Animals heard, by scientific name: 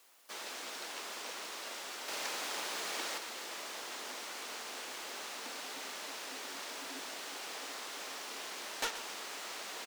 Isophya pyrenaea